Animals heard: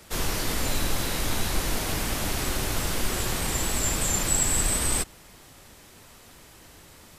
Golden-crowned Kinglet, Mountain Chickadee